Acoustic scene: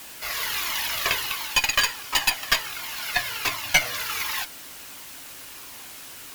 kitchen